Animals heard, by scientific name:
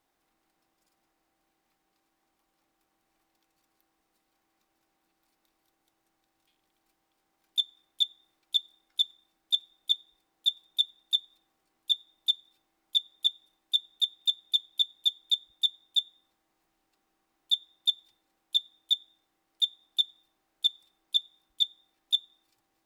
Eugryllodes escalerae